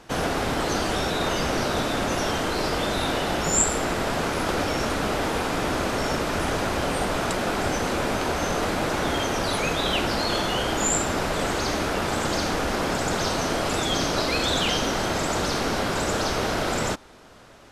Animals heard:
Buff-throated Saltator, Clay-colored Thrush, Rufous-breasted Wren